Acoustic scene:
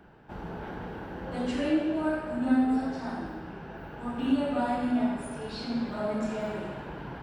subway station